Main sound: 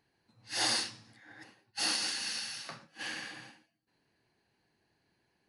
sniff